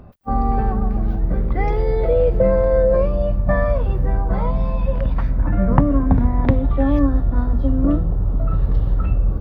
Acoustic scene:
car